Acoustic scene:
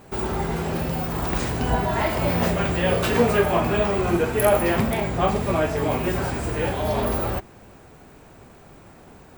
cafe